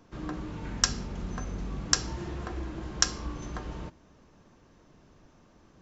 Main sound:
valve